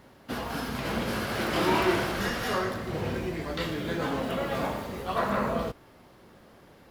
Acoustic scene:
crowded indoor